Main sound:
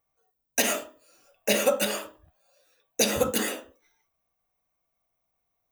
cough